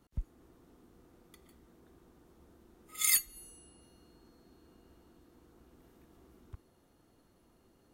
Big Metal Shine 02
Sound of a metal utensil being quickly drawn across a hard surface and allowed to ring. Could be used as a sword glint kind of sound.